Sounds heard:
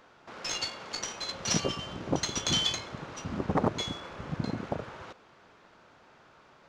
wind chime, chime, wind, bell